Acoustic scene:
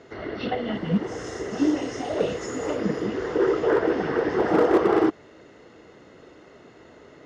subway